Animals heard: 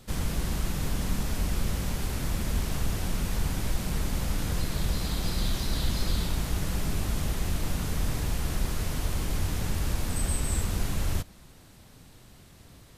Golden-crowned Kinglet, Ovenbird